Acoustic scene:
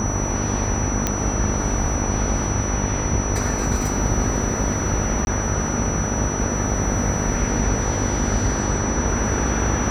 street